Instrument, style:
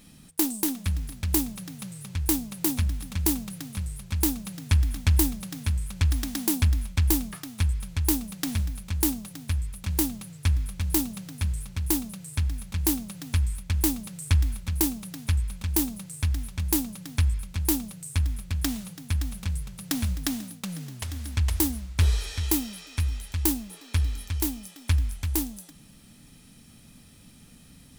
drum kit, rock